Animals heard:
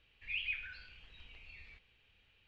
Red-billed Leiothrix